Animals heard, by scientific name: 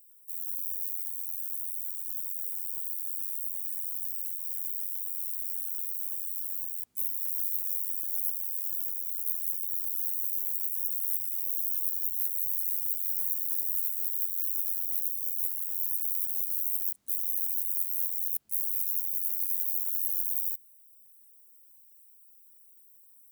Roeseliana roeselii